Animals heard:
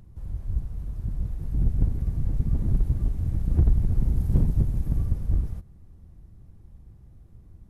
Canada Goose